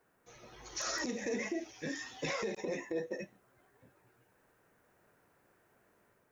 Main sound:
laughter